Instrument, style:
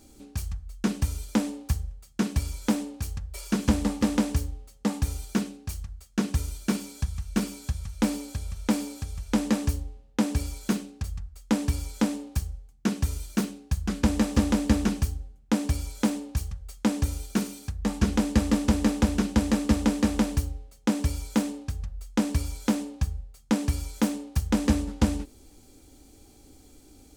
drum kit, afrobeat